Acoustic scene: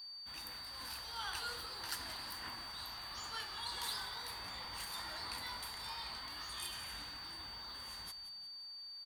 residential area